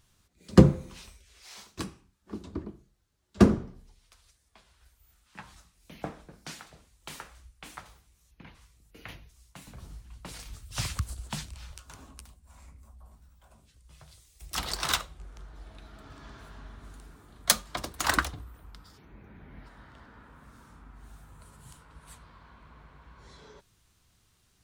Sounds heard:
footsteps, wardrobe drawer open close, window open close